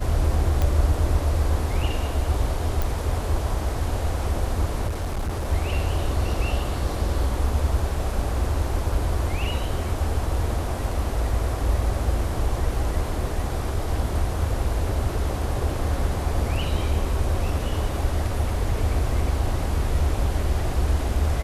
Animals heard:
Great Crested Flycatcher